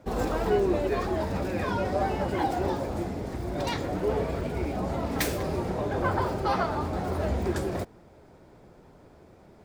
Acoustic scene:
crowded indoor